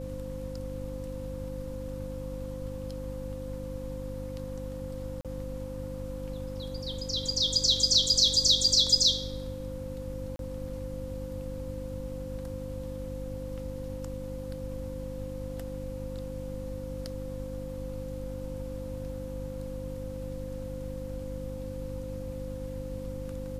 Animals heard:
Ovenbird